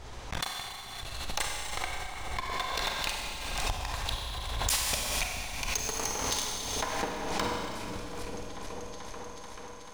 Beer Opening
Opening a beer bottle
beer, beer-opener, bottle, bottle-cap, bottle-opener